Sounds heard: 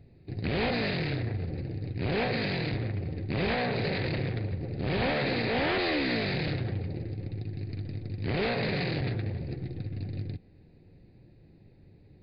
accelerating and revving and vroom, engine